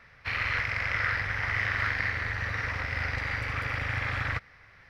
a bike was crossing while recording